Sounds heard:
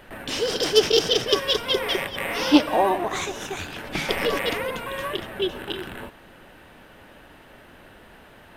laughter, human voice